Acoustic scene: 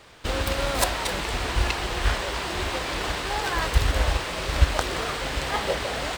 park